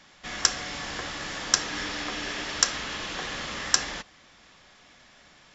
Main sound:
valve